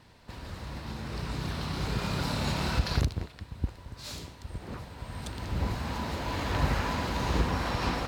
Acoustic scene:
street